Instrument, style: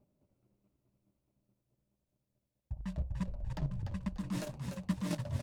drum kit, pop